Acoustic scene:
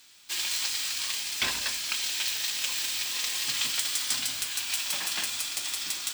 kitchen